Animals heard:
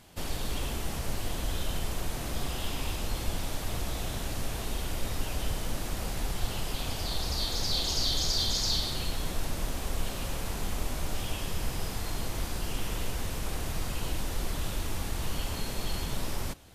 Black-throated Green Warbler, Ovenbird, Red-eyed Vireo